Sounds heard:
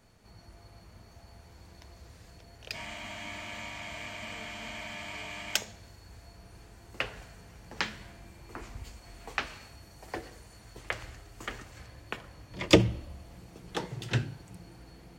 bell ringing, door open close, footsteps